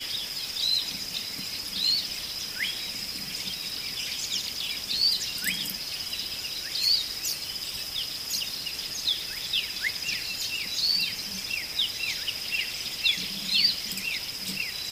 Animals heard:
Black-backed Puffback